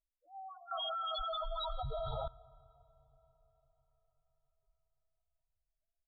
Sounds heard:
screaming, human voice